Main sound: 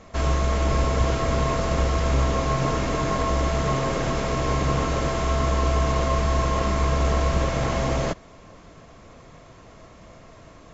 fan